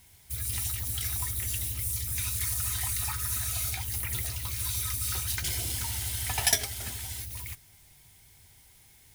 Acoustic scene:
kitchen